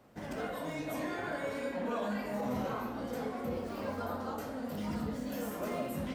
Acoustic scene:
crowded indoor